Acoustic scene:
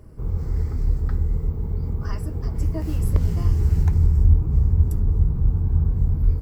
car